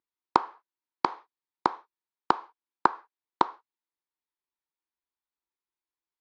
bowling pins stereo
recorded myself knocking a couple bowling pins together in my garage.
Nady SCM-2090
Focusrite Saffire Pro 24 interface/preamp
MacBook Pro
normalized in Soundtrack Pro
no other processing
snare, pins, bowling